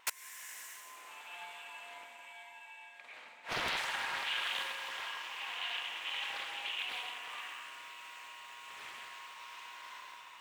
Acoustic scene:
subway